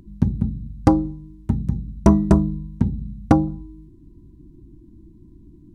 Extreme frequency for testing your ears and tweeters
ear, tones, high, test